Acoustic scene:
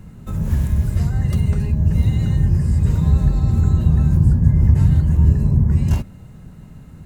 car